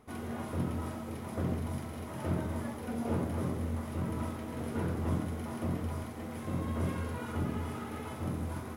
I recorded an wedding processing band party sound in my mobile in kolkata.